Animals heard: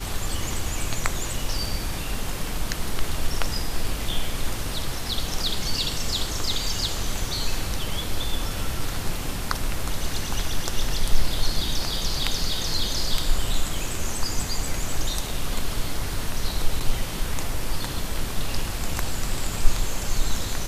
American Robin, Black-and-white Warbler, Ovenbird, Rose-breasted Grosbeak, Unknown